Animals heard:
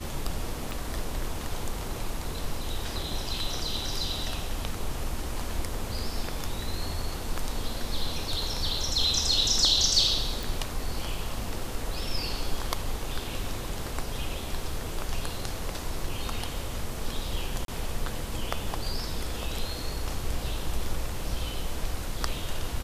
Eastern Wood pewee, Ovenbird, Red-eyed Vireo